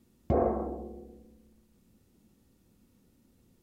Beat on trash bucket (dark & long)
Barrel, Bin, Bucket, Can, Metall, Percussion, Trash